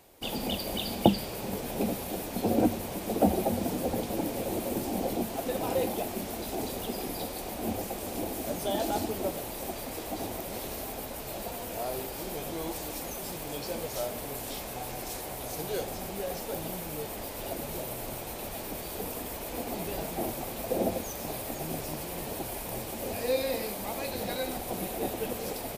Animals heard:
Gray Apalis